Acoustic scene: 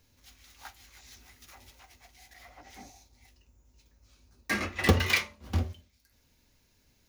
kitchen